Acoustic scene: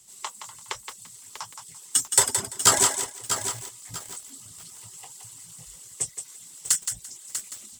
kitchen